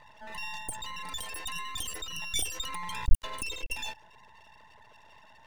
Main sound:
bell